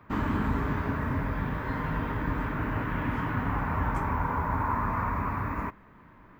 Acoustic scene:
street